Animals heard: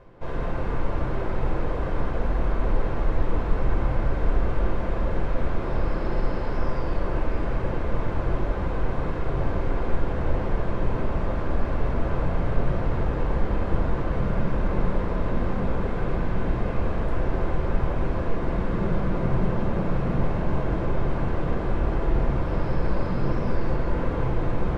Orange-crowned Warbler